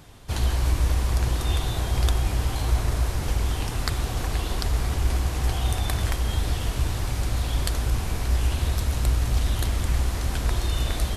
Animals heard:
Black-capped Chickadee, Red-eyed Vireo